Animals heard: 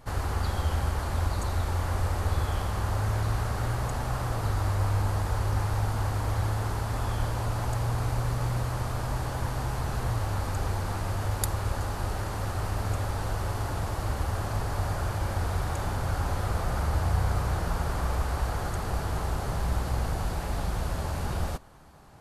American Goldfinch